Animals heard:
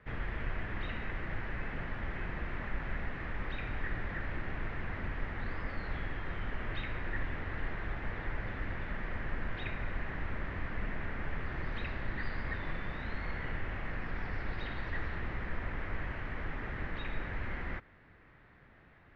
American Robin, Chestnut-sided Warbler, Eastern Wood pewee